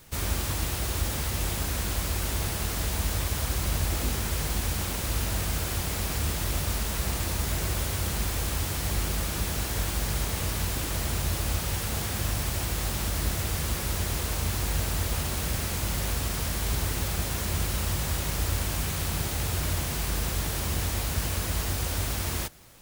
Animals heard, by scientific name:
Omocestus viridulus